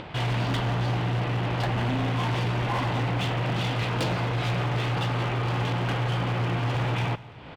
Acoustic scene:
elevator